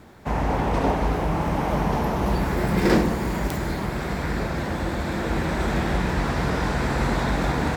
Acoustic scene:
street